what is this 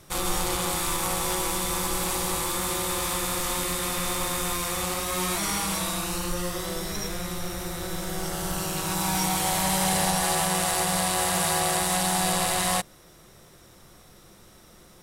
Field recording of a Phantom 4 Pro drone hovering. Recorded with a Tascam DR-40